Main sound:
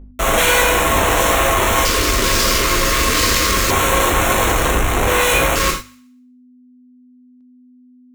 slide rail